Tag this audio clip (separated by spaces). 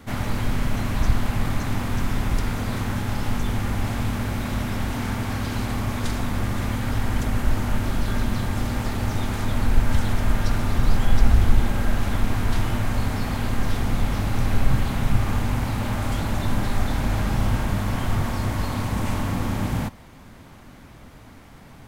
ambient back backyard neighborhood yard